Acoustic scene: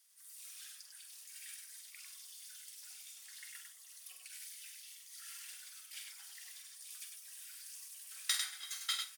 kitchen